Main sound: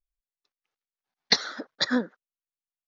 cough